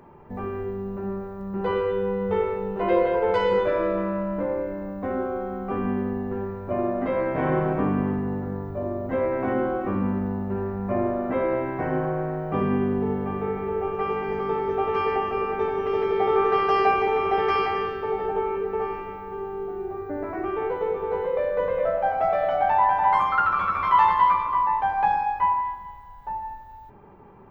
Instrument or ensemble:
solo piano